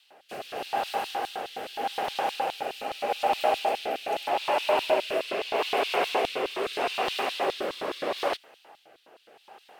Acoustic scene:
subway station